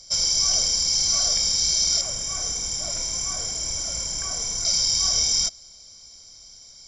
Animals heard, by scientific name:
Physalaemus cuvieri